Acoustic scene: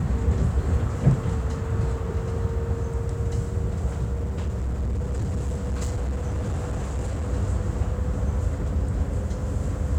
bus